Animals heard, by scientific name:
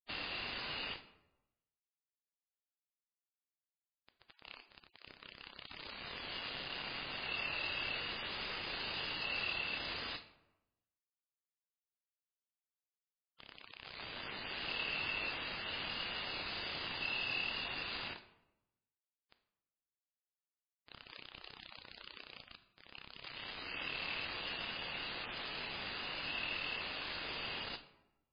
Tettigonia caudata